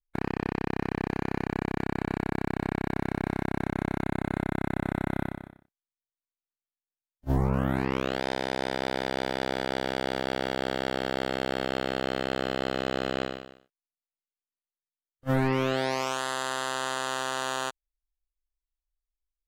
EVOLUTION EVS-1 PATCH 076
Preset sound from the Evolution EVS-1 synthesizer, a peculiar and rather unique instrument which employed both FM and subtractive synthesis. This bass sweep sound is a multisample at different octaves.
preset, sweep, evs-1, synthesizer, synth, bass, evolution, patch